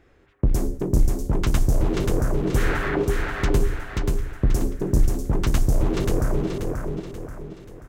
Massive Loop -44
An weird experimental loop with a minimal and melodic touch created with Massive within Reaktor from Native Instruments. Mastered with several plugins within Wavelab.
drumloop, experimental, loop, minimal